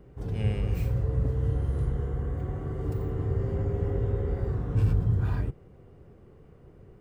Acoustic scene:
car